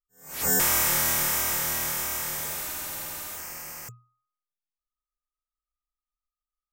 loud and abrasive crashing sound